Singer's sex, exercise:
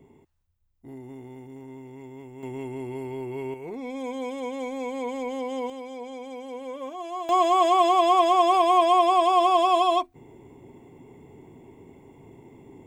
male, long tones